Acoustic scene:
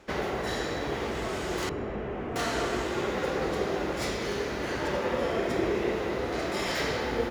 restaurant